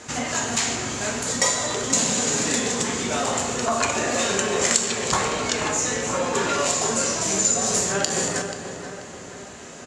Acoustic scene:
cafe